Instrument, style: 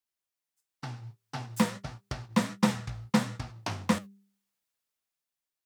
drum kit, rock